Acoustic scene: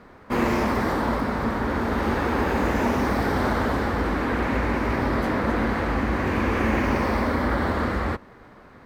street